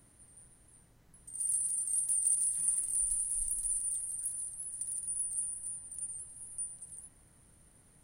My aunt has some bells that sound light, delicate, and ethereal. She said they are from India. There are two strands of brass bells about the size of an acorn each. You are hearing both strands being shaken vigorously in this recording. I believe my Blu ray drive also was briefly captured accidentally.